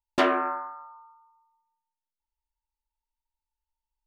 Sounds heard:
snare drum, drum, percussion, musical instrument, music